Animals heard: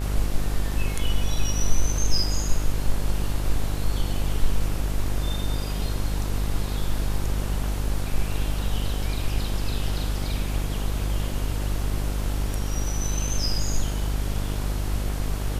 Black-throated Green Warbler, Eastern Wood pewee, Hermit Thrush, Ovenbird